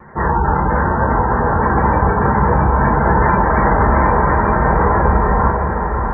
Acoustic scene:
street